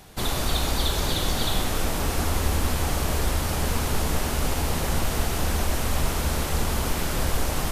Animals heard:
Ovenbird